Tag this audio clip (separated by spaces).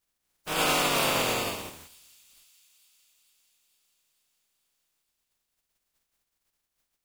audience auditorium crowd group theatre